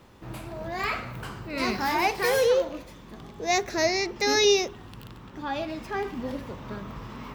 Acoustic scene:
cafe